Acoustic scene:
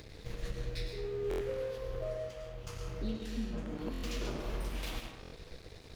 elevator